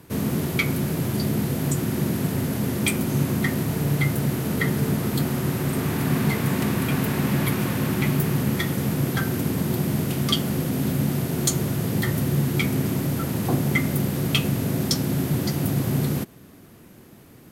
bathroom tone with waterdrop 2
Bathroom from the Sitges Fil Festival 2011's Auditorium.